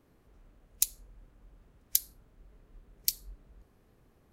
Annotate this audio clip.
stiletto - slow
Slow Up stiletto
compact, knife, pocket, stiletto